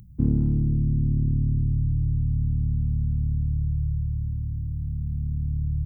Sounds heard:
bass guitar, guitar, plucked string instrument, musical instrument, music